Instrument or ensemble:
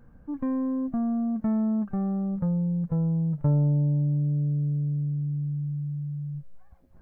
electric guitar